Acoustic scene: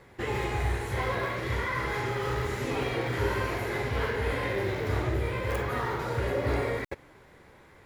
crowded indoor